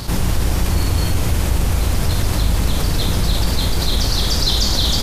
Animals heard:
Black-throated Green Warbler, Ovenbird